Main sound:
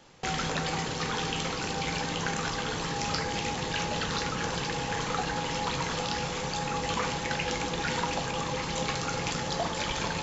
pump